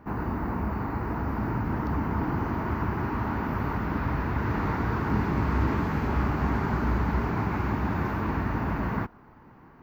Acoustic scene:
street